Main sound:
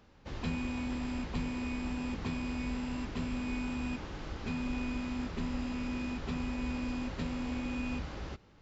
slide rail